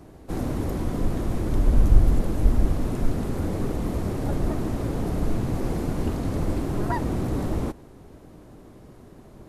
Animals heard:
Canada Goose